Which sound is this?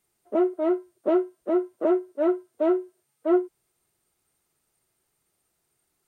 Different examples of a samba batucada instrument, making typical sqeaking sounds. Marantz PMD 671, OKM binaural or Vivanco EM35.
rhythm, groove, brazil, drum, pattern, percussion, samba